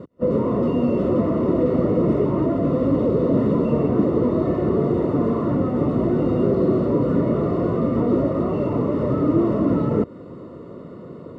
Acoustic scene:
crowded indoor